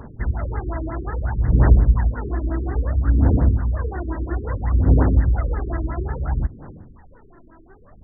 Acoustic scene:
street